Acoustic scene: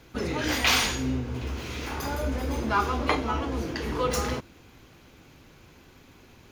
restaurant